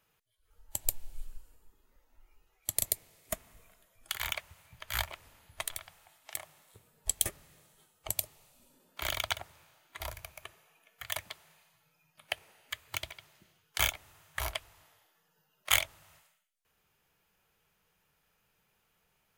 Mouse Clicks & Scrolls
Logitech 3-button mouse being clicked, double-clicked, and the scroll wheel is used. Recorded with Zoom h4n in stereo
clicks, zoom-h4n